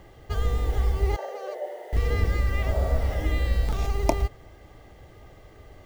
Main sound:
mosquito